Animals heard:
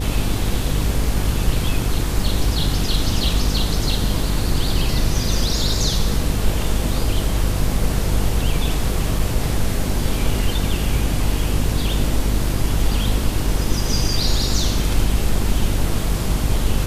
Black-throated Blue Warbler, Chestnut-sided Warbler, Ovenbird, Red-eyed Vireo